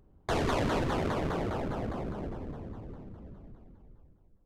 Retro, Explosion 04
Retro, explosion!
This sound can for example be triggered when a target is destroyed - you name it!
If you enjoyed the sound, please STAR, COMMENT, SPREAD THE WORD!🗣 It really helps!
retro, bomb, blow-up, death, game, blow, detonate, explode, destroy, boom, explosion, up, demolish, destruct